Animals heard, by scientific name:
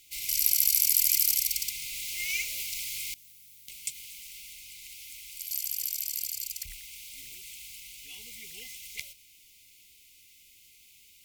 Conocephalus fuscus